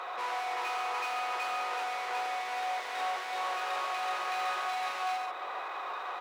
Glitched Piano
Piano Glitch Delay